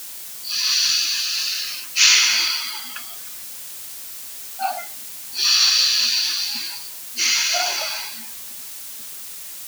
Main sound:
sigh